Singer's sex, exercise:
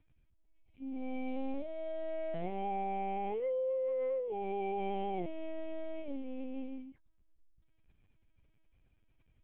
female, arpeggios